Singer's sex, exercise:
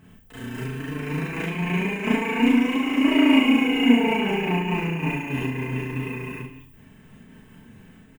male, scales